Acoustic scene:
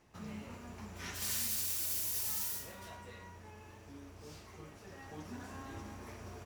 cafe